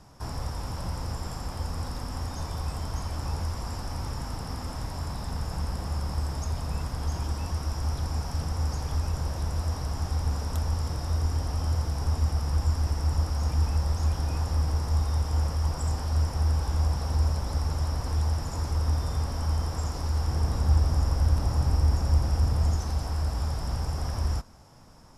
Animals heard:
Black-capped Chickadee